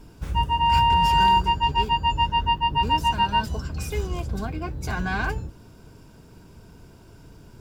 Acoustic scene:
car